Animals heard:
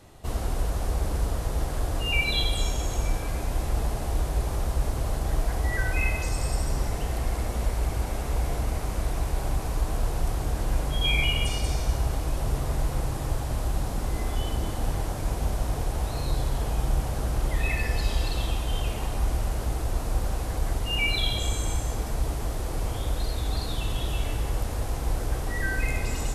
Veery, Wood Thrush